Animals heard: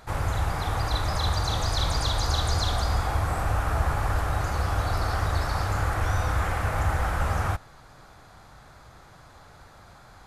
Common Yellowthroat, Northern Cardinal, Ovenbird